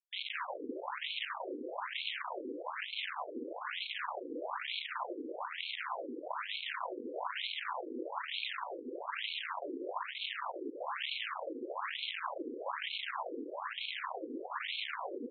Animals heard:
Black-throated Green Warbler, Ovenbird